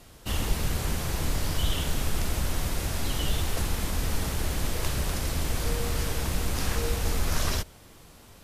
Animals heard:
Mourning Dove, Red-eyed Vireo